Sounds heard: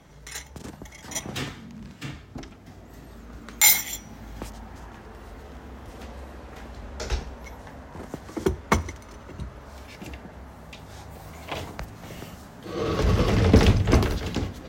cutlery dishes, door open close, footsteps, wardrobe drawer open close